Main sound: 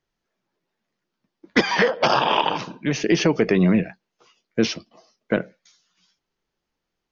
cough